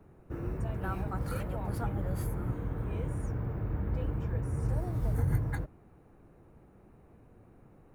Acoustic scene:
car